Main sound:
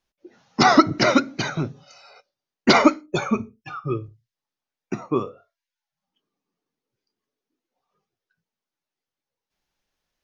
cough